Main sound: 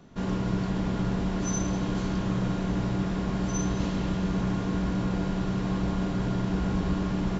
pump